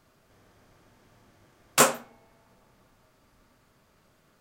rotary swich relay
Stereo recording of a rotary on/off switch in the boiler room connected to some relay (double click heard). Very decent quiet noise of the boiler room in background. Recorded from approx. 1,5m. Recorded with Sony PCM-D50, built-in mics, X-Y position.